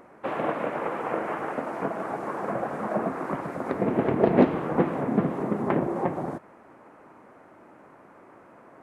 Far distant thunder from a lightning strike, this was edited in audacity